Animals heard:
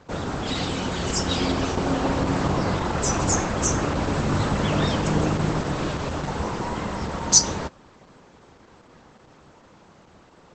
Rufous-capped Warbler